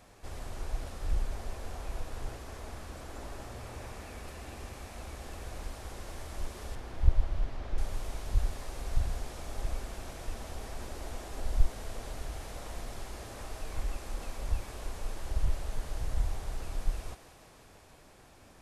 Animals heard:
Tufted Titmouse